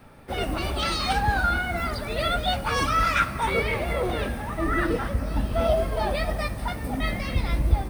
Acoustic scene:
park